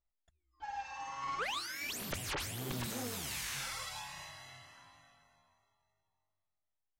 Robot abstraction
abstract, alien, droid, robotic